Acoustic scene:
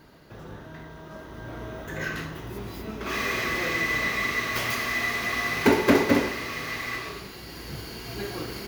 cafe